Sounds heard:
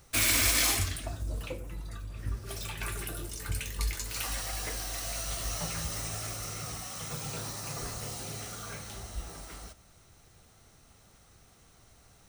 running water